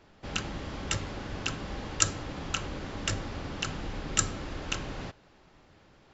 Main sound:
valve